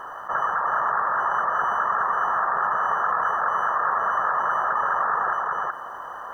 EMF ambience
recorded with coil mic